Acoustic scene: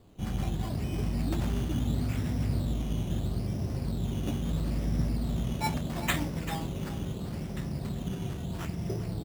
bus